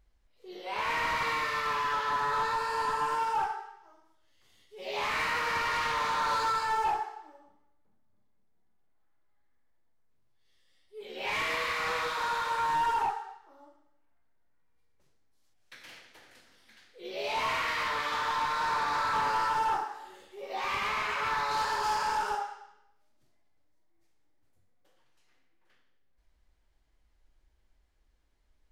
Recorded audio in a small room
sinister, thrill, monster, haunted, scream, terror, scary